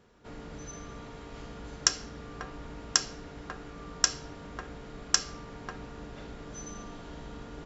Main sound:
valve